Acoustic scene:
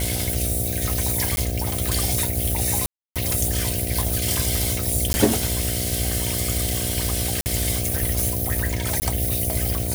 kitchen